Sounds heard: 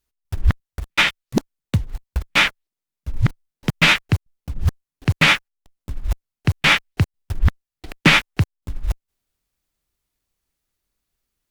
scratching (performance technique), musical instrument, music